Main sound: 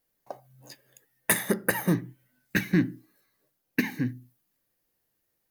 cough